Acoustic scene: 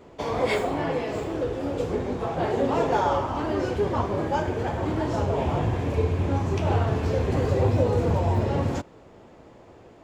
subway station